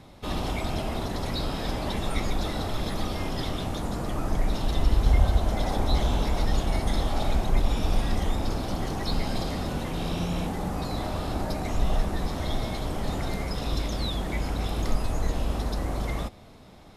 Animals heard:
Red-winged Blackbird, unidentified bird